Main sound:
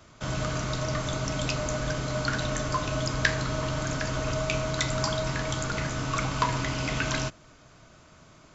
pump